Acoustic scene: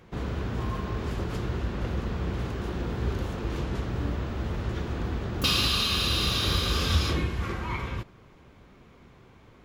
subway